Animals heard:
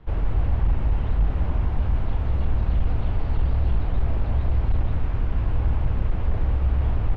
Black-and-white Warbler, Common Yellowthroat, Ovenbird, Red-eyed Vireo